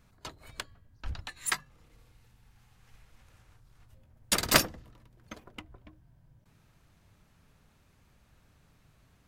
gate OpenClose
Wooden fence gate closing and latching. Recorded with DR-07X
closing, wooden, gate, close, latch, door